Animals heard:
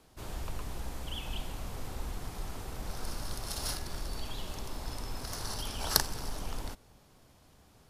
Black-throated Green Warbler, Red-eyed Vireo